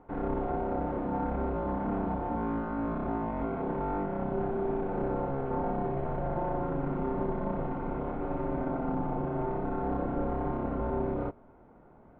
A drone created from processed sawtooth waveforms.
buzzing, drone, harmonic, metallic, resonant